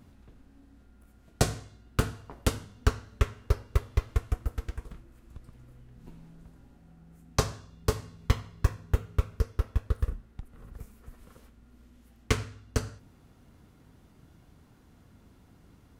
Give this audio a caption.
ball basketball drop
ball bounce basketball drop
drop, basketball, bounce, ball